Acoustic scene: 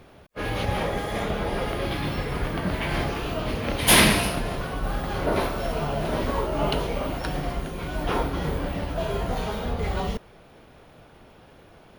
crowded indoor